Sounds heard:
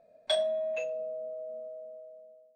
doorbell, door, domestic sounds and home sounds, alarm